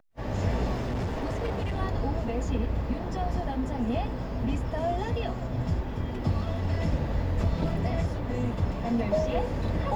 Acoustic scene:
car